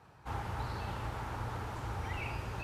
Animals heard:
American Robin, Black-throated Green Warbler, Red-eyed Vireo